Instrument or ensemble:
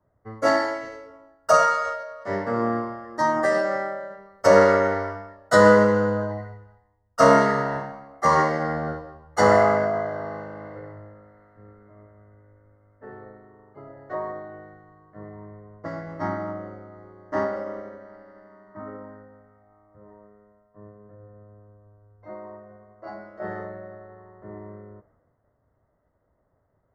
solo piano